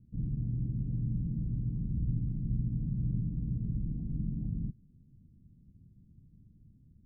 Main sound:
pump